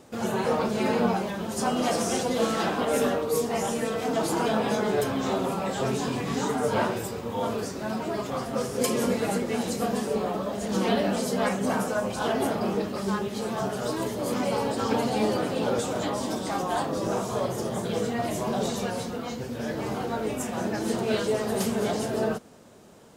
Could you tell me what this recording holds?
370973 waweee coffee-shop-ambience remastered
A nice crowded coffee shop (coffee shop sounds only, no music).
I was looking for a DIY solution to loop coffeeshop sounds along with playlists for working at home, and came upon this great recording from waweee:
I've edited the original to normalise it and remove bass distortion (makes it louder, clearer and more crisp). Thanks again for the original.